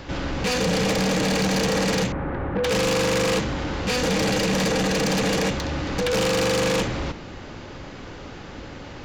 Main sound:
slide rail